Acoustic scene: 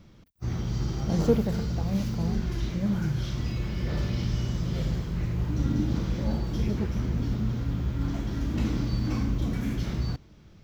crowded indoor